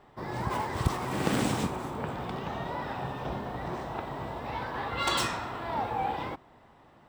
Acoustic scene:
residential area